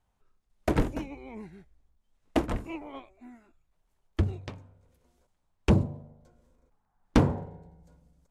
Foley man hitting a car bonnet various
Numerous recordings of a human striking a car door, bonnet etc. Designed as elements to be combined for car crash effects.
foley, accident, crash